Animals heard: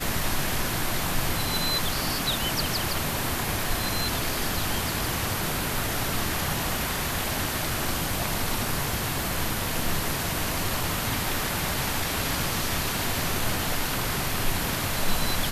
White-crowned Sparrow